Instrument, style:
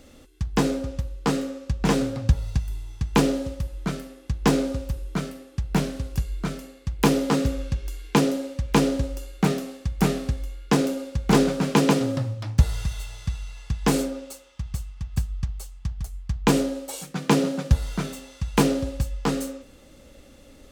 drum kit, rock